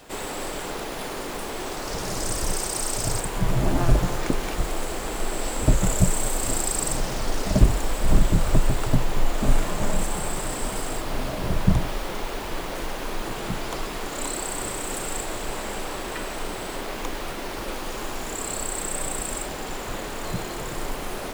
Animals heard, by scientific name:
Psophus stridulus